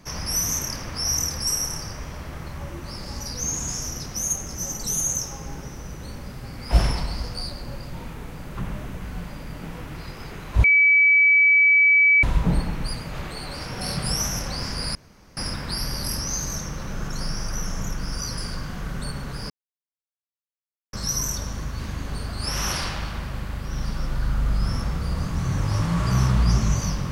12.07.2011: about 21.30. Kossaka street in Poznan/Poland. narrow street. sounds of squealing swallows + general ambiance of the evening Kossaka street: some cars, muffled voices of people.
field-recording, birds, swallows, animals, poznan, poland-ambiance-squealing-street